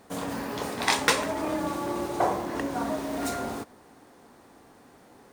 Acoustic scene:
crowded indoor